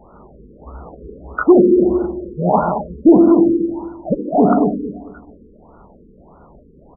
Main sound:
sneeze